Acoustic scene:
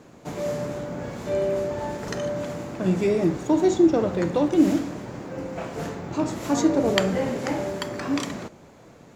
restaurant